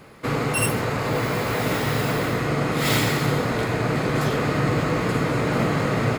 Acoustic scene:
elevator